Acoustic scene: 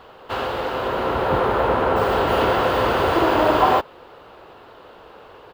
subway station